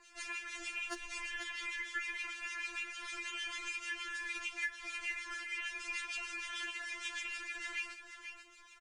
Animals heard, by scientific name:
Boana bischoffi, Scinax perereca, Sphaenorhynchus surdus